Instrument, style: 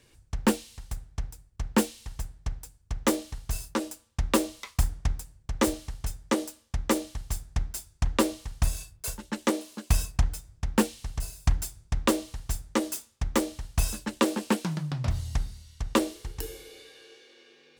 drum kit, rock